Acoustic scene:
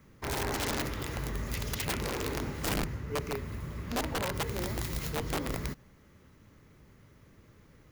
street